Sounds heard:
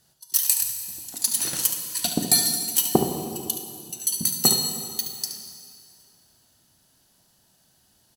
cutlery and silverware, domestic sounds and home sounds